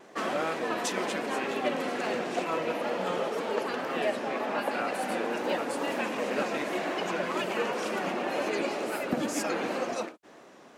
General murmur, echoey space
murmur, quiet, echoey-space, people, audience, echo, hall, chatter